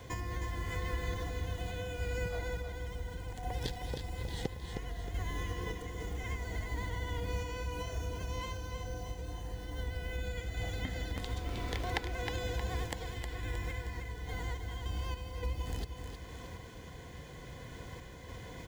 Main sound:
mosquito